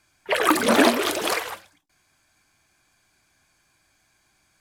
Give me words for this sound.
Water Paddle med 006
Part of a collection of sounds of paddle strokes in the water, a series ranging from soft to heavy.
Recorded with a Zoom h4 in Okanagan, BC.
boat, field-recording, lake, paddle, river, splash, water, zoomh4